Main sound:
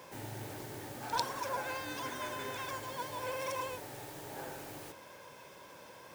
mosquito